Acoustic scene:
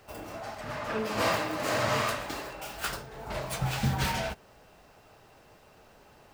elevator